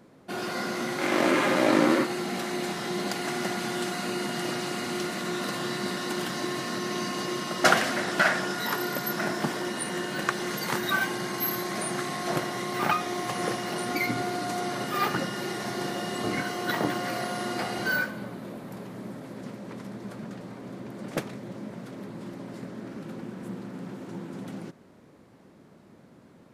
A compactor crunching boxes